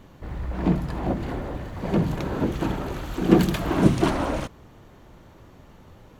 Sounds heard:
boat and water vehicle, vehicle